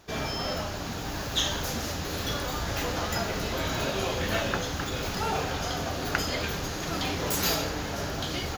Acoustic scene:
crowded indoor